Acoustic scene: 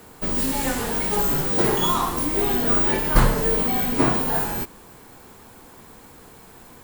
cafe